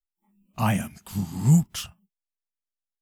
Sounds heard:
human voice